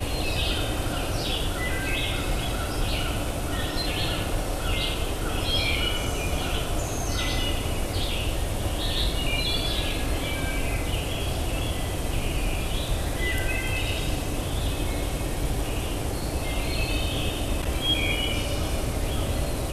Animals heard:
Red-eyed Vireo, Wood Thrush